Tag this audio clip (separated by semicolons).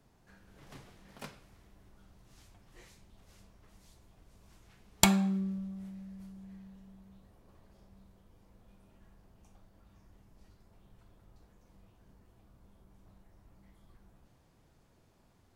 plucked; pizzicato; bloopers; noise; violin; background